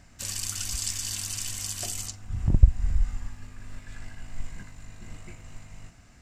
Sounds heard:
coffee machine, running water